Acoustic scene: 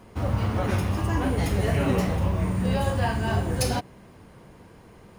restaurant